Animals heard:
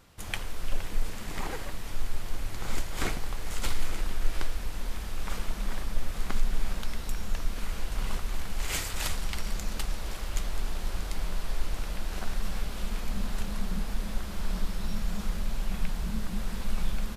American Redstart